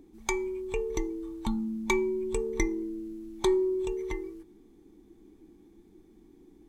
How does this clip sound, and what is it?
Kalimba african
record of african kalimba by Audiotechnica condeser microphone.
instrument, kalimba, percussion